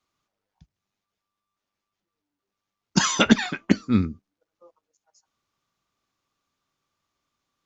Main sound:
cough